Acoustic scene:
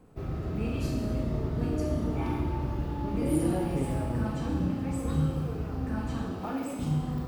subway